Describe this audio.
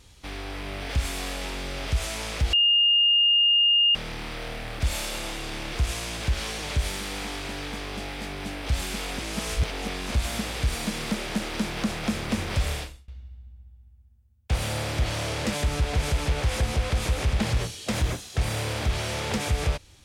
Short Prog Metal inspired track with lots of 0 and harmonics